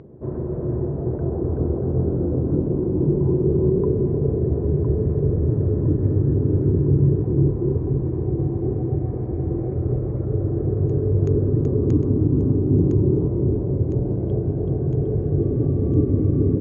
subwat out
Fx_Soundscapes from manipulating samples(recording with my Zoom H2)
fx, lfe